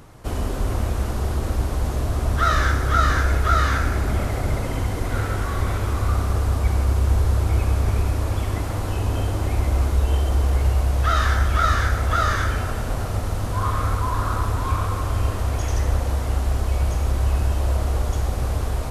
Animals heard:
American Crow, unidentified bird